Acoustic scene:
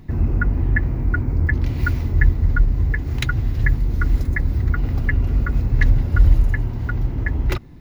car